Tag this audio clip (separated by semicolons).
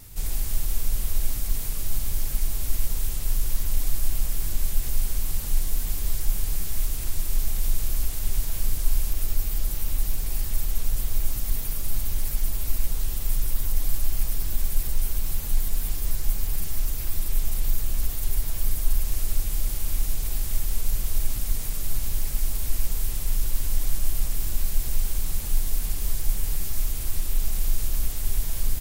noise; hiss